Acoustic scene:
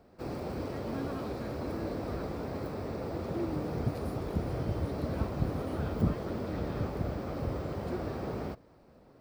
park